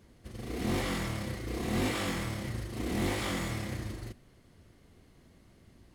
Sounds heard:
accelerating and revving and vroom, engine